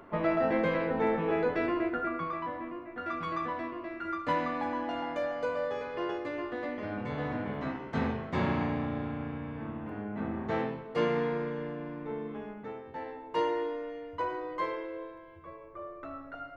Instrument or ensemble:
solo piano